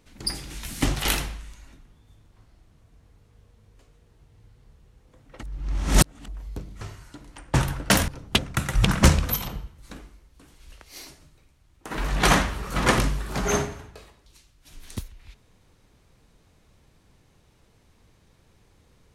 Me opening and closing wooden blinds. Recorded with an iPhone mic.
open, blinds, close